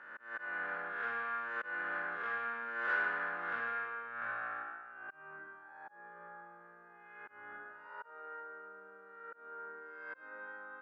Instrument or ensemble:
solo piano